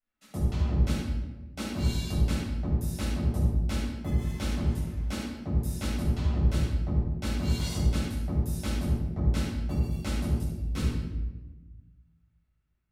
Drum And Bass drum loop extracted from an Ableton project that I chose to discontinue. No fancy effects, just a simple drum pattern with some elements.